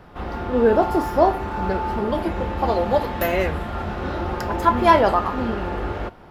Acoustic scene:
restaurant